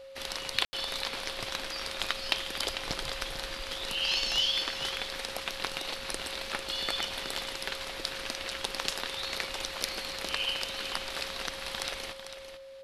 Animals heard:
Hawaii Amakihi, Iiwi, Omao